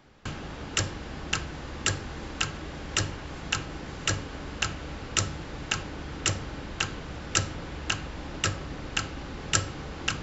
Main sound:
valve